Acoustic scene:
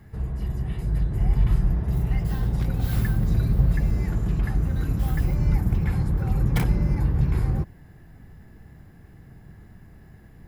car